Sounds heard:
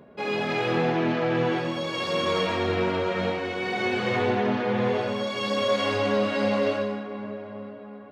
musical instrument, music